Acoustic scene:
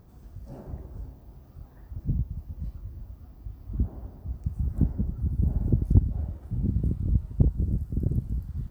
residential area